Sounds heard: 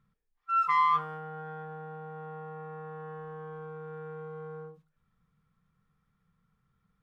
wind instrument and woodwind instrument, musical instrument, music